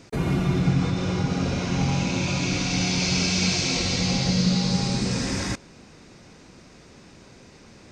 presented in doubly
sounds again like a musical logo for a film. cinematic, witch-house-.y
distorted, threatening, backwards, sound, synthetic, distortion, logo, found